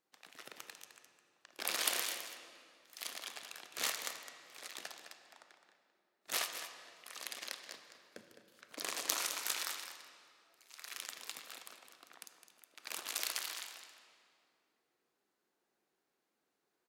Bag of Chips
bag, Crunch, fastener, plastic, zip, Zipper